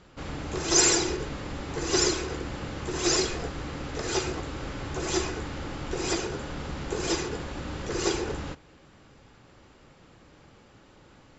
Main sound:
slide rail